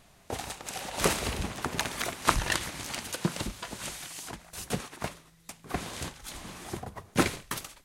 Rummaging in closet
clatter, objects, random, rumble